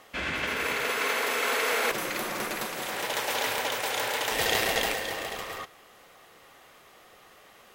dub drums 020 dubjazz
drums, dub, experimental, reaktor, sounddesign